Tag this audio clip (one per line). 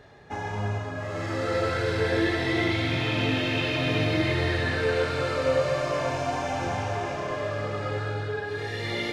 sample
Fm
orchestral
dramatic
Strings
movie
vibrant
F6
violin
theme
C7
ambience
film
cinematic
Fmaj7
loop
atmosphere
C6
Cmaj7
string-ensemble
slow
instrumental
Cm
warm
classical
music
F7
intro
orchestra